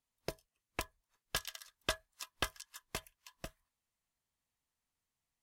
A simple recording of me walking on a small ladder.
Factory, Laddder, Metal, Walk